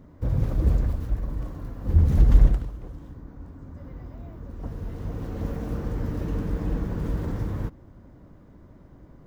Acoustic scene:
car